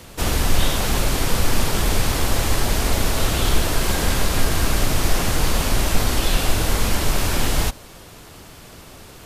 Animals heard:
Red-eyed Vireo